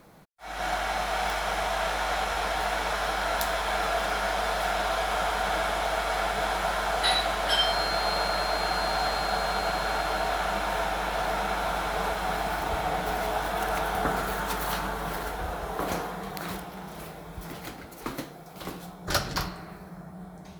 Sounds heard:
bell ringing, coffee machine, door open close, footsteps, vacuum cleaner